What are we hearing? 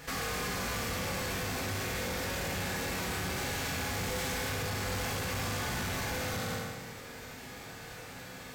Typhoon no.10 strong eerie wind Typhoon Mangkhut
Stereo recording of the eerie strong wind under Typhoon no.10 of Typhoon Mangkhut. When they wind passed through the gap of my windows, it produced some high pitch eerie sound. The recording date is 16 Sep 2018. Recorded in Hong Kong. Recorded on iPhone SE with Zoom iQ5 and HandyRec.
10, eerie, field-recording, Hong-Kong-Sound, Strong-Wind, Typhoon-Mangkhut, Typhoon-no